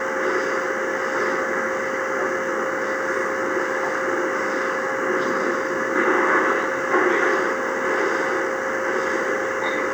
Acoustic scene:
subway